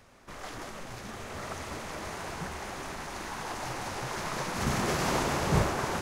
Kiholo Bay Rocky Break
Stereo ambient field recording of the rocky shore break at Kiholo Bay on the Big Island of Hawaii, made using an SASS
Break, Rocky, Stereo, Beach, Sea, Tropical, Water, Ocean, Waves, Field-Recording, Rocks, SASS